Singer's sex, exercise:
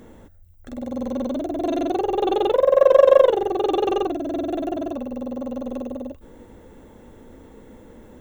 female, arpeggios